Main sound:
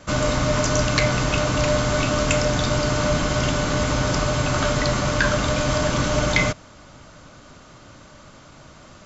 pump